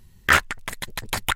A voice sound effect useful for smaller, mostly evil, creatures in all kind of games.